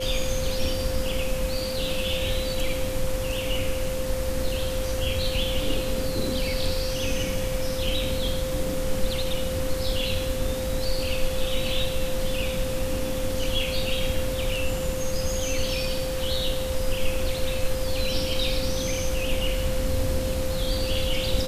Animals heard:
Black-throated Blue Warbler, Brown Creeper, Eastern Wood pewee, Ovenbird, Red-eyed Vireo, Wood Thrush